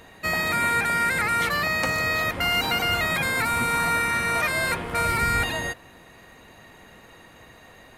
130216 - AMB EXT - piperman on westminster Bridge rd
Recording made on 16th feb 2013, with Zoom H4n X/y 120º integrated mics.
Hi-pass filtered @ 80Hz. No more processing
Piperman @ westminster bridge.
ambience, bagpipe, london, people, piper, traffic